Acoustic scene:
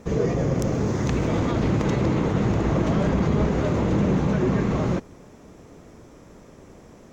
subway